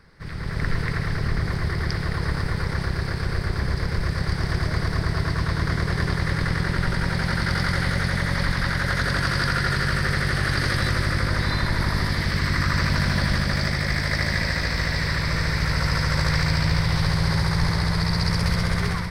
DLRG Trecker am Rhein
a tractor of the DLRG organisation pulling out a little motorboat from the river rhine in cologne in summer 2008.
field-recording, motor, rhine, tractor